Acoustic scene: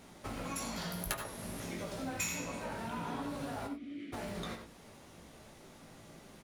restaurant